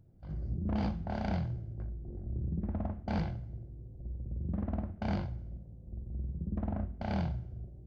Guitar Noise Slice
Other than cutting, slicing-- no effects were applied. Guitar.
Effects, Effect, Guitar